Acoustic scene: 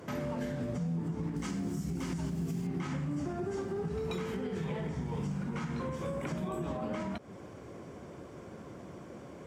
cafe